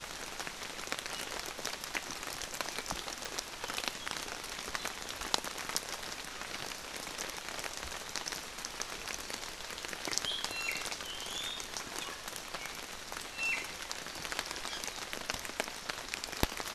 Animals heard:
Iiwi